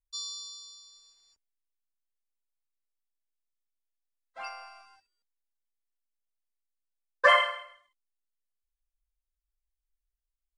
Cute Magic Sounds
Just random sounds I did in 3ML Editor. The program actually glitched (the piano keys plays even though I didn't pressed it) during the time I made this, but I'm glad it wasn't really a big glitch. XD
Made in 3ML Piano Editor.
cartoon, cute, magic, anime, sfx, sound, effect, wand